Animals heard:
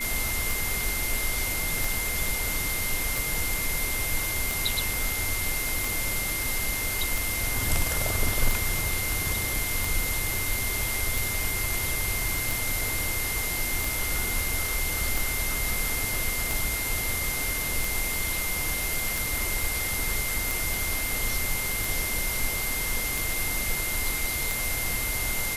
Eurasian Skylark